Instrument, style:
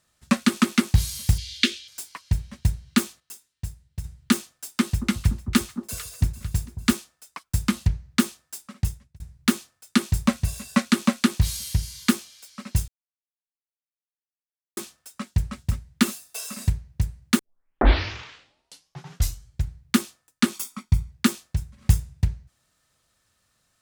drum kit, funk